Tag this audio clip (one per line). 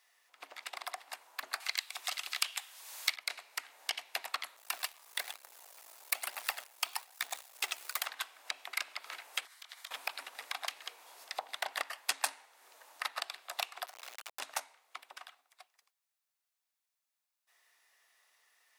chatting
fingers
IT
keyboard
programming
typing